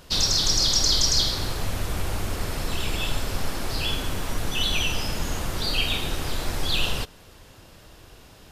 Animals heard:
Black-throated Green Warbler, Ovenbird, Red-eyed Vireo